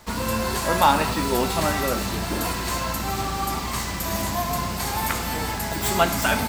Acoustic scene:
restaurant